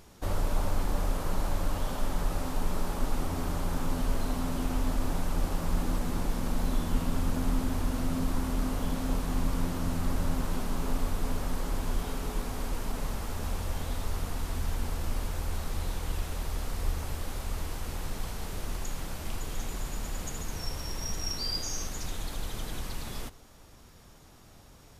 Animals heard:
Black-throated Green Warbler, Blue-headed Vireo, Unknown